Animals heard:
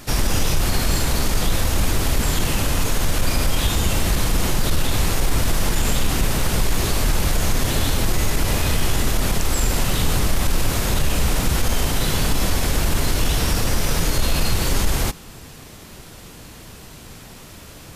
Black-throated Green Warbler, Golden-crowned Kinglet, Hermit Thrush, Red-eyed Vireo